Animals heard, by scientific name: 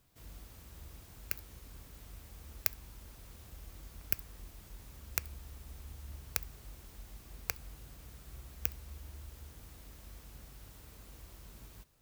Tylopsis lilifolia